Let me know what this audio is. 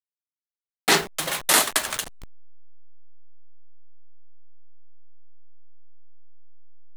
Laptop Drop 6
Laptop dropping on concrete.